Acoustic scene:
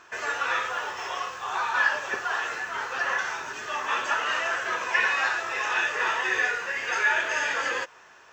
crowded indoor